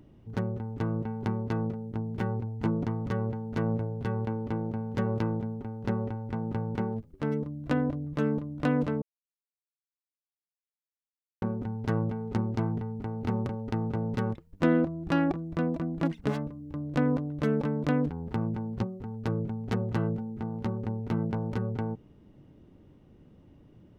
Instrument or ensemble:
acoustic guitar